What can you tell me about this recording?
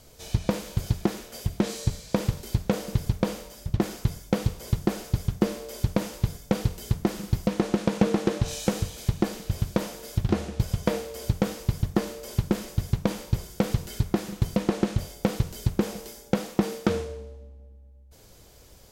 punk rock groove
220 bpm punk rock loops
beat, drums, groove, loop, punk, rock